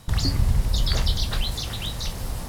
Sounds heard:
bird, wild animals, animal